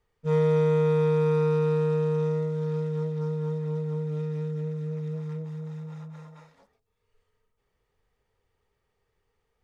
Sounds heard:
wind instrument and woodwind instrument, musical instrument, music